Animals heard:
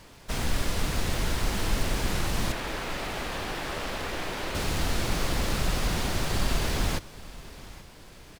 Black-throated Green Warbler